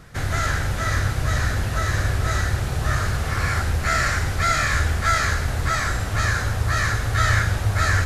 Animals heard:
American Crow